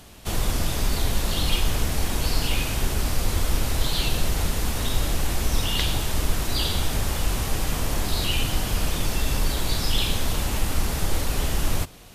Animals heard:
Hermit Thrush, Red-eyed Vireo